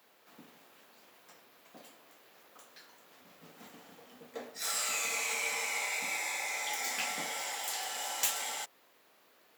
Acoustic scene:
restroom